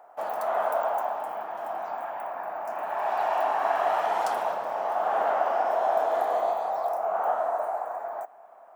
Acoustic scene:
street